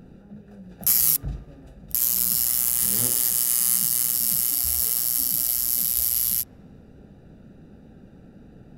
Tattoo Gun
A recording of someone being tattooed the noise of the gun